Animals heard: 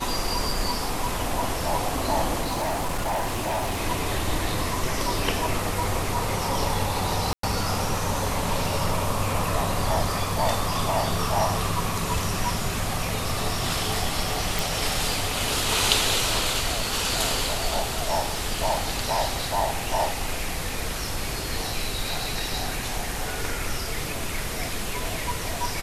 Hartlaub's Turaco